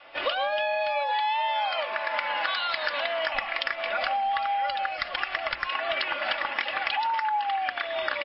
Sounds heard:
cheering, human group actions